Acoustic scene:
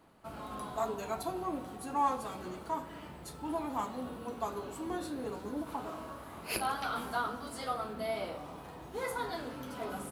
cafe